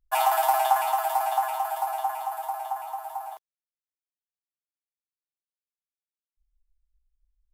chesse whirl
simple fx shot
fx, shot, sweep